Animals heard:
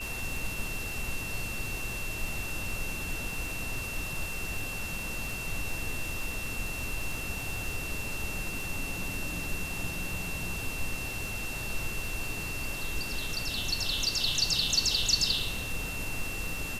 Ovenbird